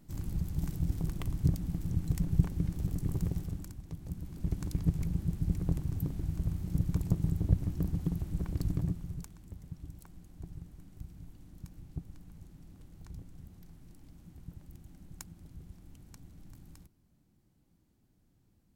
Close recording of a wood burning stove, medium activity.
burn, burner, burning, chimney, combustion, cracking, crackle, crackling, field-recording, fire, fireplace, flame, flames, heat, hiss, hot, logs, sizzle, smoke, snap, spark, sparks, spit, stove, wood